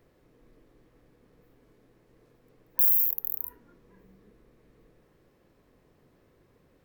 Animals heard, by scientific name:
Isophya longicaudata